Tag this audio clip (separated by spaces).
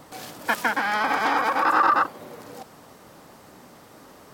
animal Chicken farm